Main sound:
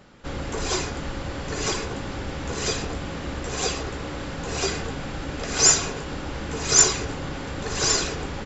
slide rail